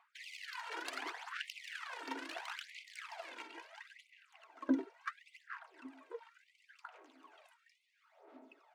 This is a toilet recorded at the Abbey Hotel in Shepherd's Bush, London, England, in April 2009. Recorded using a Zoom h4 and Audio Technica AT-822 single-point stereo microphone.